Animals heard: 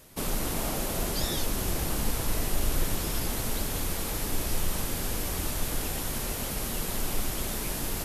Hawaii Amakihi